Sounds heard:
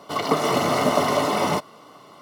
running water